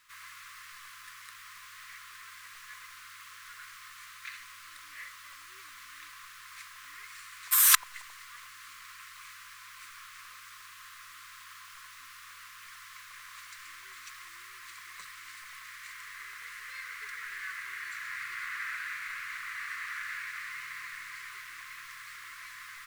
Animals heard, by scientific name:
Poecilimon affinis